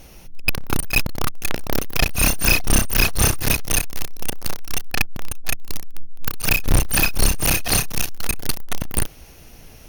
There's been a breach in the hackframe. Prepare to launch diagnostic security mi55iles.
abstract, breach, buzz, click, crunchy, diagnostics, digital, distorted, droid, electric, electronic, fold, future, generate, glitch, glitchmachine, hack, interface, machine, noise, robobrain, robotic, sci-fi, sfx, sound-design, sounddesign, sound-effect, soundeffect, strange, telemetry